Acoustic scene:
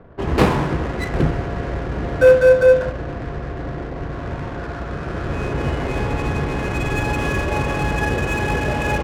subway